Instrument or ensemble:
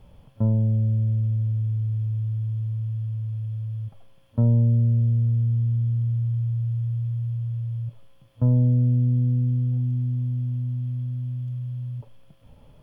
electric guitar